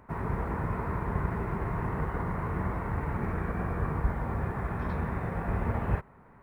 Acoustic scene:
street